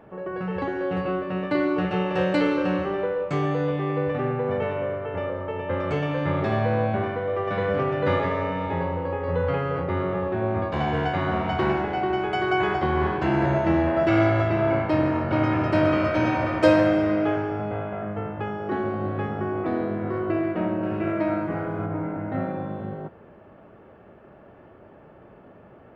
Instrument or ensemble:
solo piano